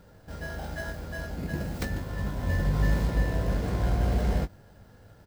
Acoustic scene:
car